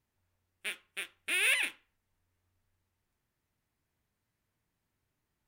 Two short and one high quacks. Produced by Terry Ewell with the "Wacky QuackersTM" given for "Ride the DucksTM."
fake, quack, duck